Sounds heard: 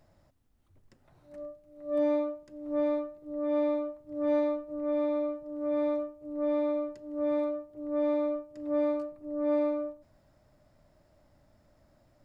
organ, keyboard (musical), musical instrument, music